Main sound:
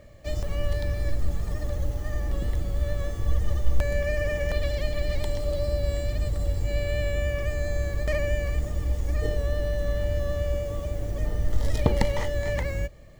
mosquito